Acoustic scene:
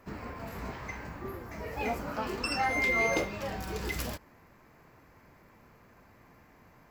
crowded indoor